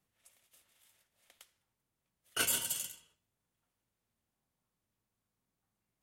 PASTA SPAGHETTI IN PENTOLA
classica scena intaliana dove si gettano gli spaghetti in pentola